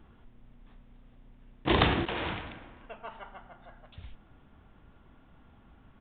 Weak table crash, break
Decided to smash some older, almost broken already furniture we had lying around our shop for a production that we were doing. The table was weak, didn't give much in the way of sound, but here it is.